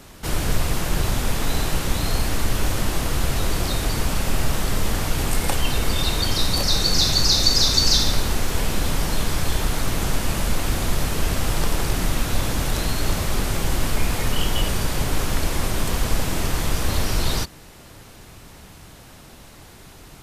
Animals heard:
Eastern Wood pewee, Ovenbird, Swainson's Thrush